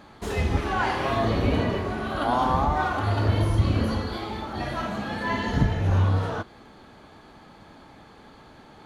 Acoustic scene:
crowded indoor